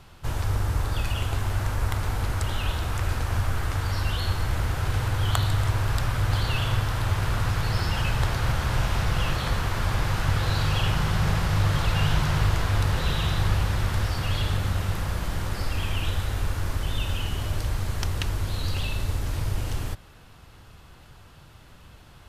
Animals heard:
Red-eyed Vireo